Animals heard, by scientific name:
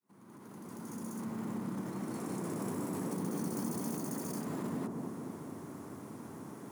Chorthippus biguttulus